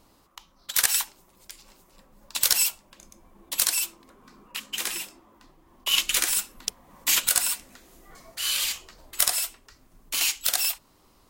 Camera Flashing
The clicking and flashing sound of a camera. Recorded with a Sony IC recorder.
Camera, Camera-sound, Click, Flash